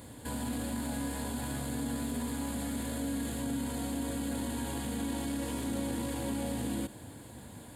More blurred atmospheric sounds from female vocal recordings.